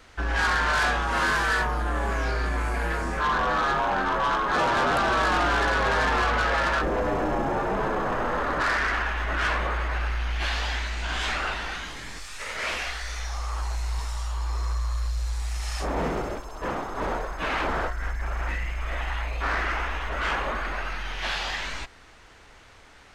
A recording I made with VCV Rack.
noise, digital, synthesizer, synth, electronic, atmosphere, harsh